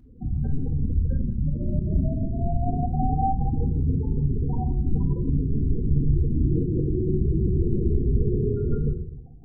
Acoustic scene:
subway